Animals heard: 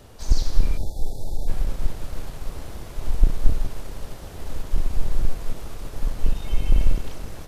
Ovenbird, Wood Thrush